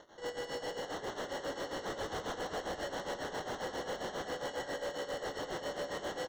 Ambient recording of a ride on an old bus (1997 New Flyer D40LF).
For the first minute or so the bus is just idling, waiting at the stop. Bus' windows rattle a little with the vibration of the engine. Then, the doors close and the bus gets underway. Engine makes a distinctive groaning sound, and the kick of the transmission shifting is clearly audible; this bus' transmission has seen better days.
Passengers board at 1:45; bus gets underway again.
Bus hits a couple potholes starting at 2:40; whole bus structure rattles loudly.
At 4:00, bus stops. Doors open; passengers board. Doors close; bus gets underway again.
Bus hits a BIG pothole at 4:55.